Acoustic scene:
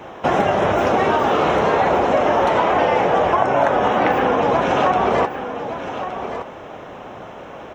crowded indoor